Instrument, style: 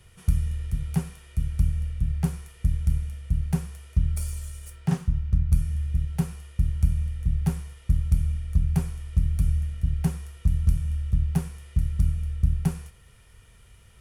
drum kit, rock